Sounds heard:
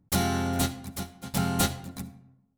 guitar, plucked string instrument, musical instrument, music